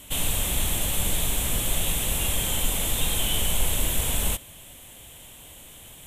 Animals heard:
Blue Jay